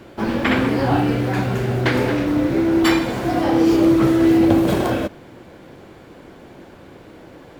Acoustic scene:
crowded indoor